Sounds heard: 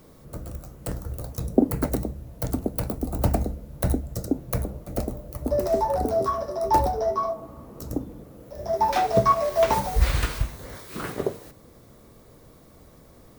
footsteps, keyboard typing, phone ringing